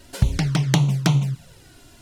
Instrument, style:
drum kit, afrocuban